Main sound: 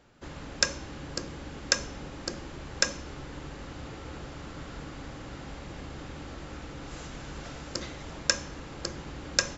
valve